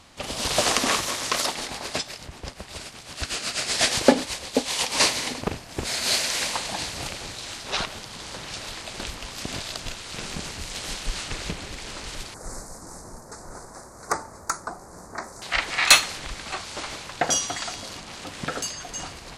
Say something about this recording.
Taking out the trash with the DS-40 recording.
field-recording, garbage, trash